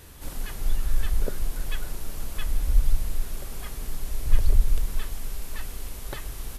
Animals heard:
Erckel's Francolin